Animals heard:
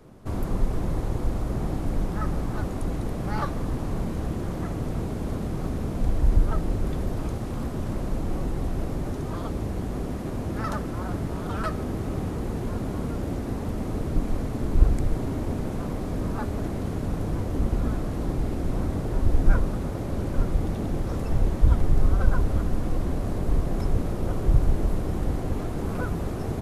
Canada Goose